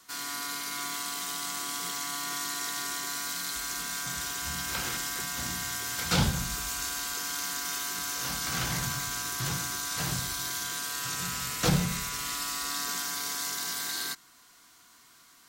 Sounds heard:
door open close, running water